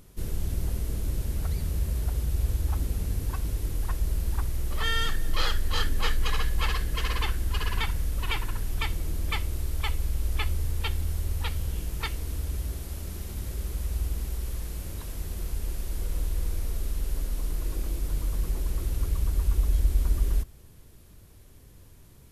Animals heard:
Erckel's Francolin, Hawaii Amakihi